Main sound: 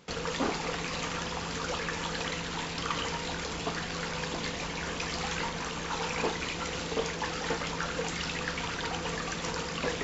pump